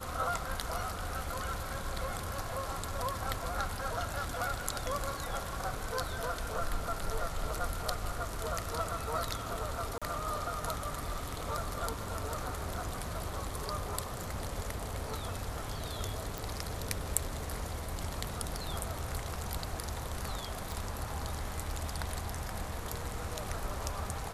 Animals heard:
Canada Goose, Red-winged Blackbird